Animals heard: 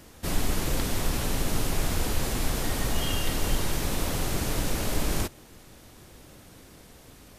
Hermit Thrush